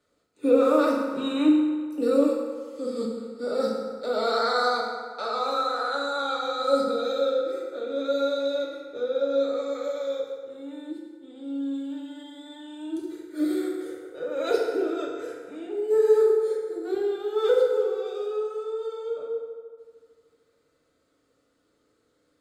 Woman moaning in pain